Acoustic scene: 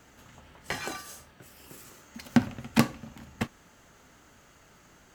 kitchen